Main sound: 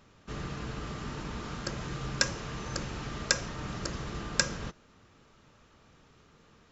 valve